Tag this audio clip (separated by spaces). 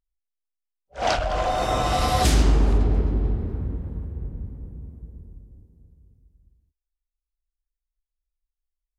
creepy science dissonant suspense dramatic eerie sfx breath impact layered sting dark horror paranormal